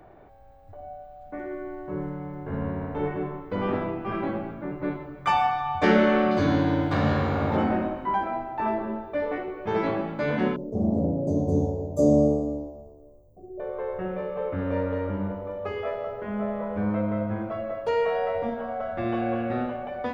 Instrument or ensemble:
solo piano